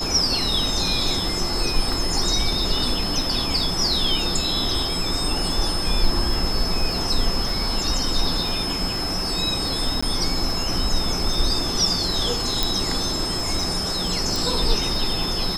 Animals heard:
Rufous-collared Sparrow, Yellow-backed Oriole